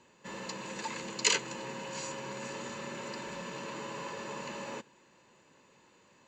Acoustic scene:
car